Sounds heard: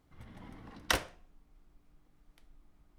drawer open or close, domestic sounds and home sounds